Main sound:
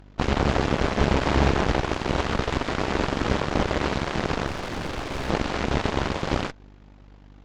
fan